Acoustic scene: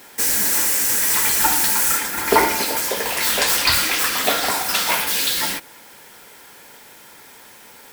restroom